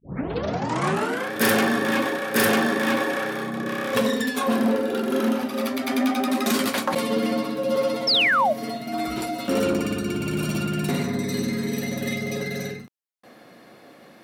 Rhythmical Vibrations
This sound is of an extended technique for classical guitar called
Rhythmical Vibration R.V
Classical, Extended, Guitar, Rhythmical, technique